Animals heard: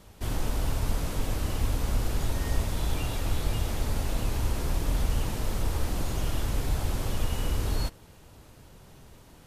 Black-capped Chickadee, Hermit Thrush